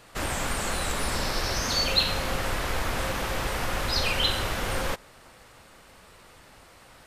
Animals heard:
Black-throated Blue Warbler, Blackburnian Warbler, Red-eyed Vireo